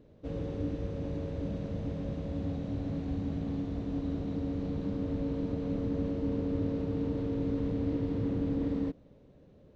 Recorded with Sony M10 from the basement of my house.